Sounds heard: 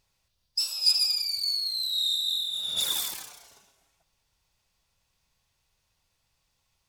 fireworks, explosion